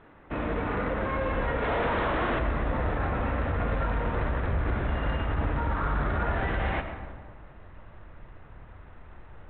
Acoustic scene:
subway station